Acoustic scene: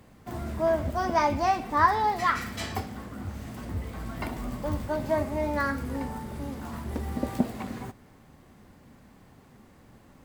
restaurant